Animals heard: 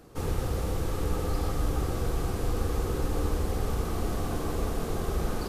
Yellow-bellied Flycatcher